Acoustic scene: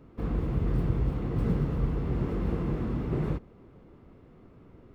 subway